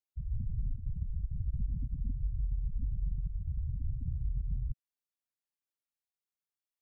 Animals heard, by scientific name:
Neotibicen linnei